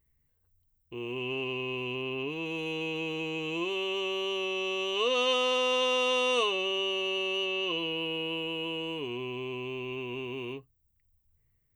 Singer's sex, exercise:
male, arpeggios